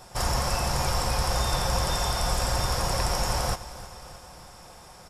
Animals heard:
American Crow, Blue Jay